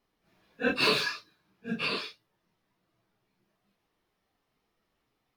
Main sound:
sneeze